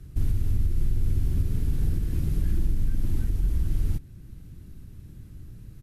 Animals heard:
Erckel's Francolin